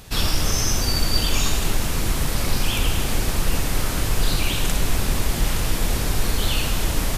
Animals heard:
Black-throated Green Warbler, Red-eyed Vireo